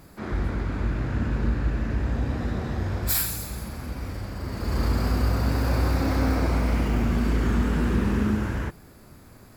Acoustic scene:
street